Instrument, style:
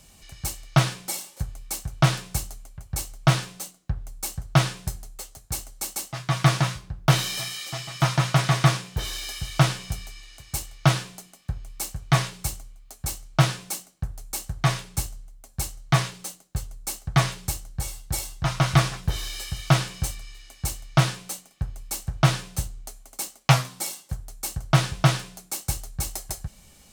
drum kit, rock